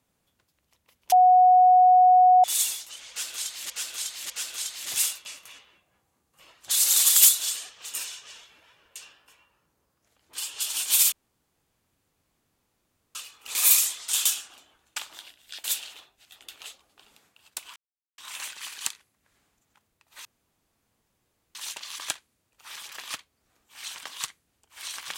Recoreded with Zoom H6 XY Mic. Edited in Pro Tools.
Playing around with a ruler, shaking pulling it in and out.
sharp, metallic, noise, strange, ruler